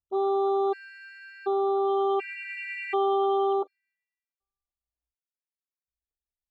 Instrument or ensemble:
accordion